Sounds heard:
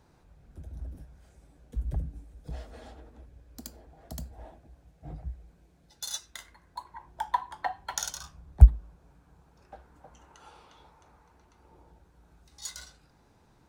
cutlery dishes, keyboard typing